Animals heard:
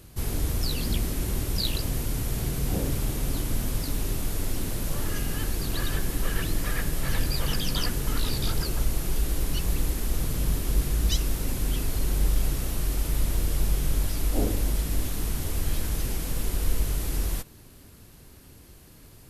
Erckel's Francolin, Eurasian Skylark, Hawaii Amakihi